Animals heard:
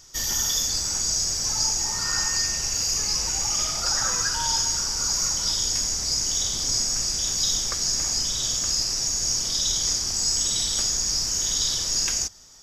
Pygmy Antwren, Rufous-fronted Antthrush